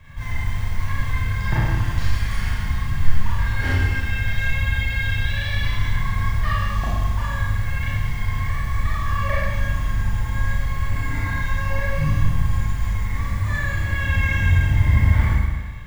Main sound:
mosquito